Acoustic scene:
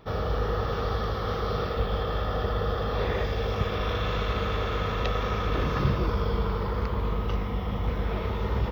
residential area